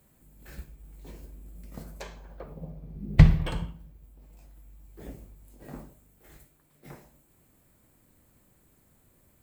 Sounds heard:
door open close, footsteps